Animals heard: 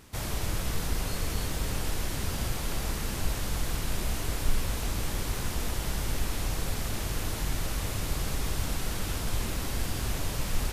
Black-throated Green Warbler